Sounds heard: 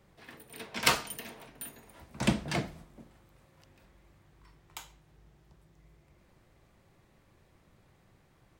door open close, keychain, light switch